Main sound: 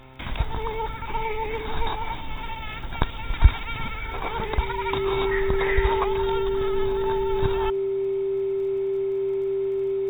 mosquito